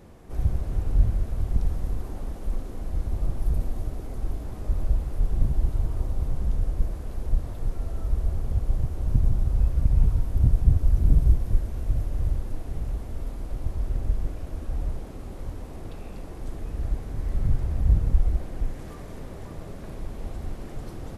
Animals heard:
Canada Goose